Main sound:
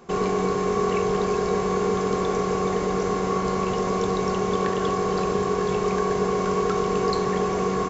pump